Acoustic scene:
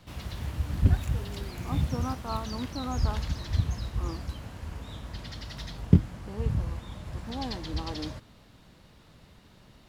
park